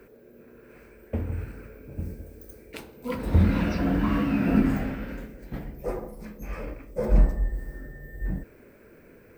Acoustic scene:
elevator